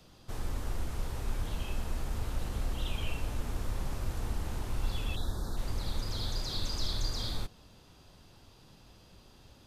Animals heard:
Ovenbird, Red-eyed Vireo